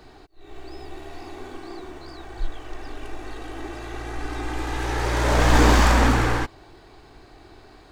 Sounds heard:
car, motor vehicle (road), vehicle